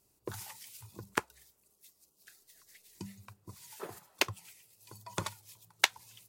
Kneading dough in metal pot
Performed foley recording of a person kneading or mashing corn dough in a metal pot.
Sennheiser 416 into Neve Portico, Reaper.
masa, maiz, amasando, table, pot, metal, olla, foley, hands, recording, knead, kneading, dough